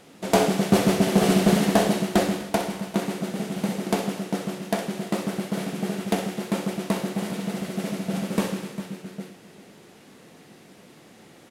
A random live drum recording..Recorded using a Zoom H4N